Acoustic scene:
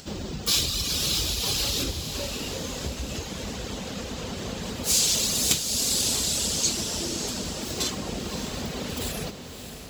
subway